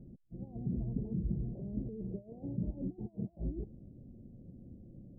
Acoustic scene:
restaurant